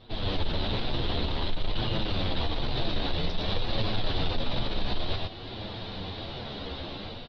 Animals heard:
Golden-crowned Kinglet